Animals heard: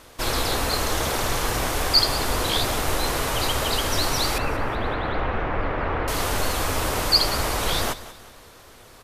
Dusky Flycatcher, Fox Sparrow